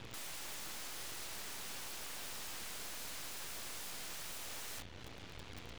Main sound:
fan